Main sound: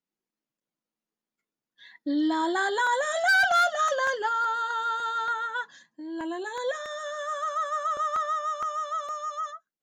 sigh